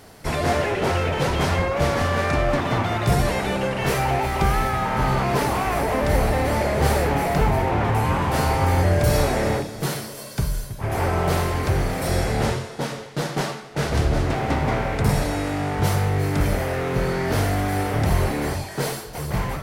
Jammin with Snapper
I got the drum track from Snapper4298
Had fun this morning jammin' with him.
hard, metal, Rock, jam, 4298, loop, snapper